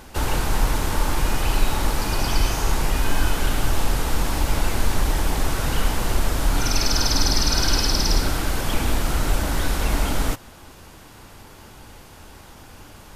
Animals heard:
American Crow, Black-throated Blue Warbler, Chipping Sparrow, Red-breasted Nuthatch